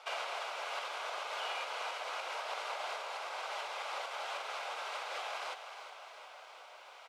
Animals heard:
American Robin